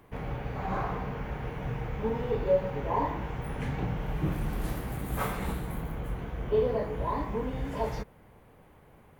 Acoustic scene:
elevator